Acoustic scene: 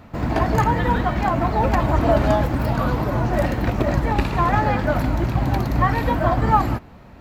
park